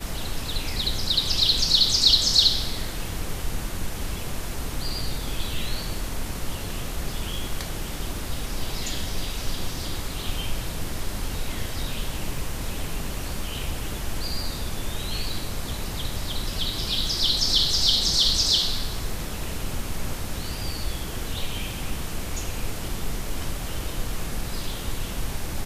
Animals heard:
Eastern Wood pewee, Ovenbird, Red-eyed Vireo